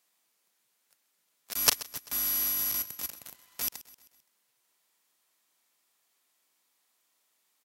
it's some noise from my mic.